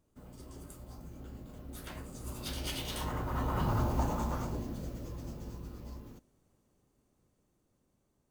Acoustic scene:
restroom